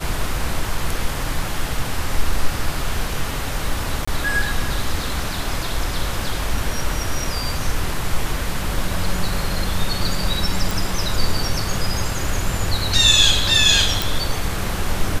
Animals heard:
Black-throated Green Warbler, Blue Jay, Ovenbird, Winter Wren